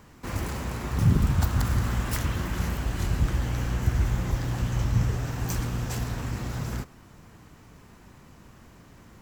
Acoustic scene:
residential area